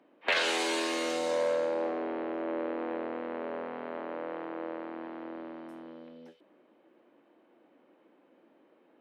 04 E. death metal guitar hit
Guitar power chord + bass + kick + cymbal hit